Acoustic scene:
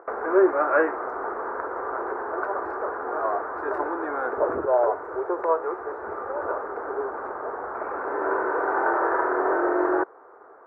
residential area